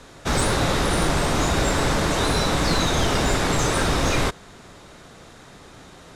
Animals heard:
Yellow-backed Oriole